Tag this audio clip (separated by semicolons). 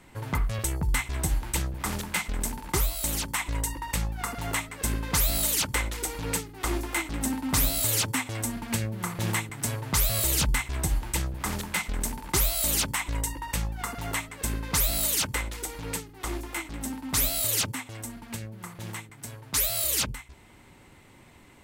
bass; beat; dance; drum; electro; hard; loop; techno; trance